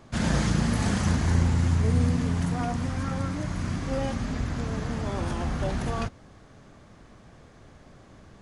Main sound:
singing